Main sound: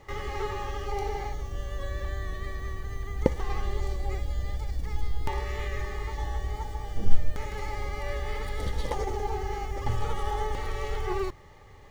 mosquito